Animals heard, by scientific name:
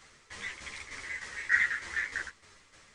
Boana bischoffi